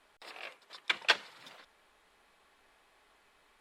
Old door close
A realistic, old closing door sound, for example RPG, FPS games.
door, closing, close